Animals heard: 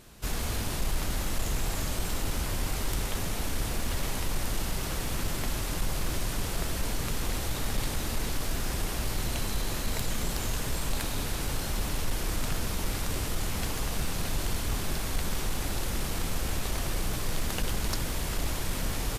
Black-and-white Warbler, Winter Wren